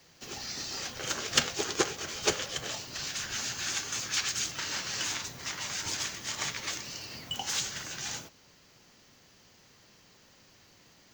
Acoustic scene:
kitchen